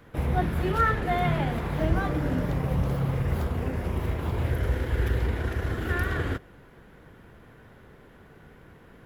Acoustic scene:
residential area